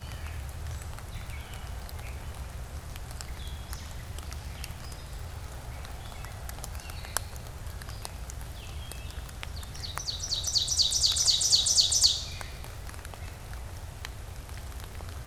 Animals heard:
Gray Catbird, Ovenbird